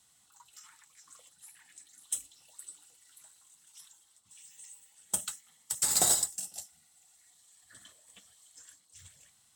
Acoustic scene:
kitchen